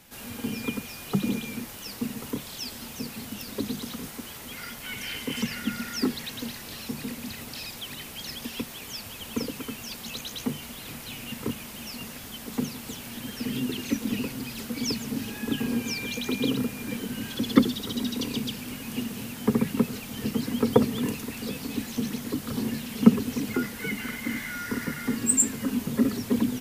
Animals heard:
Gabar Goshawk, Rattling Cisticola